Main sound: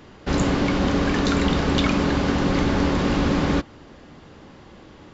pump